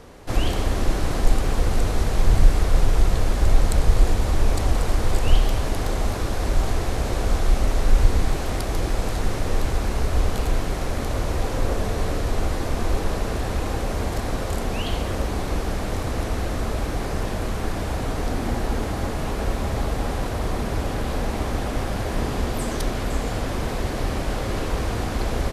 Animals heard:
Great Crested Flycatcher